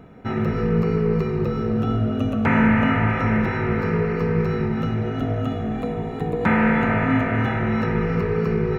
The world changes when the sun goes down, the bell tolls and signals the witching hour has begun. What happens in your world when the clock strikes midnight?
Just another random, enjoy. I'm putting this in a pack called Random Music Shorts, which I'll add more to soon.
electro, raven, synth, techno